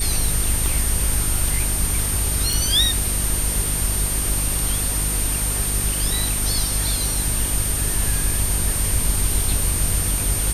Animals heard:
Hawaii Amakihi